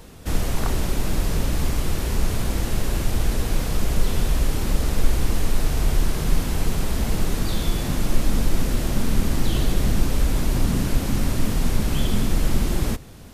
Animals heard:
Blue-headed Vireo